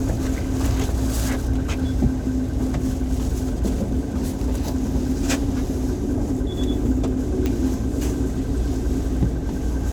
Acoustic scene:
bus